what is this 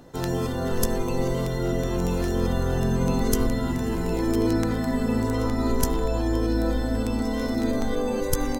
first concrete piece of music
experimental & digital piece of music